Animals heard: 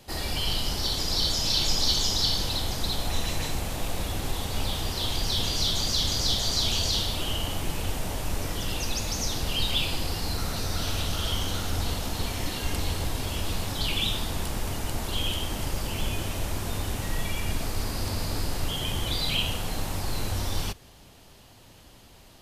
American Robin, Black-throated Blue Warbler, Chestnut-sided Warbler, Ovenbird, Pine Warbler, Red-eyed Vireo, Wood Thrush